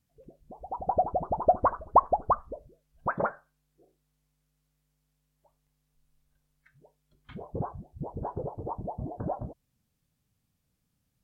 This is sort of a cartoon sound recorded with a PG 58 from SHURE.
It was made by wiggling and deforming a carbon fiber rectangle.